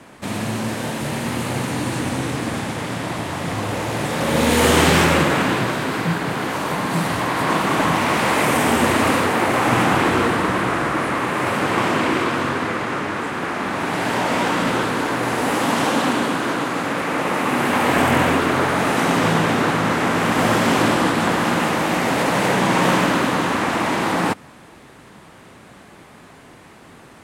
crossing cars drive past
crossing, cars drive past
Recording: Tascam HD-P2 and BEYERDYNAMIC MCE82;